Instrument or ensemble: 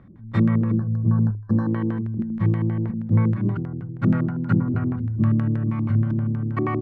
acoustic guitar